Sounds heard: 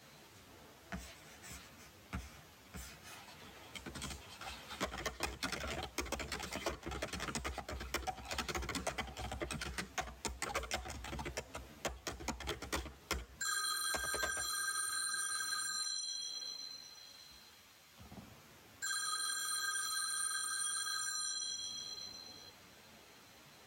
keyboard typing, phone ringing